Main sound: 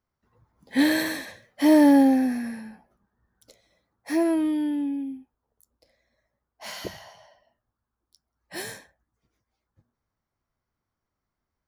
sigh